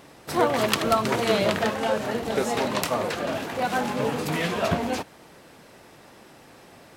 Muezzin Marrakech 2
Muezzin in Marrakech calling for prayer